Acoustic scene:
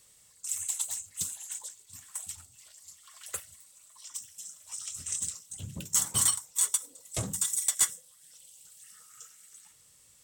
kitchen